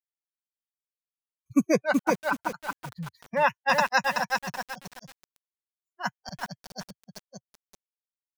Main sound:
laughter